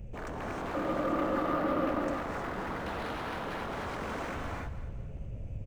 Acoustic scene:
car